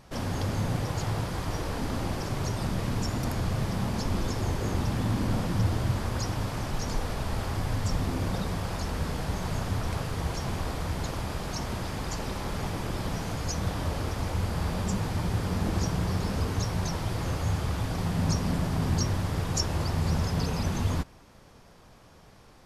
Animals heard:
Rufous-capped Warbler